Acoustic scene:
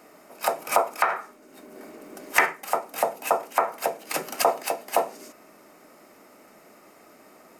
kitchen